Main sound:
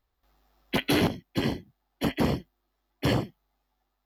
throat clearing